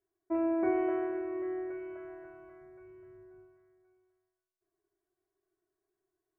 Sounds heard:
piano, keyboard (musical), musical instrument, music